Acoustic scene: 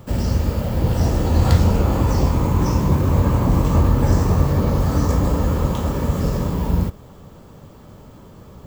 residential area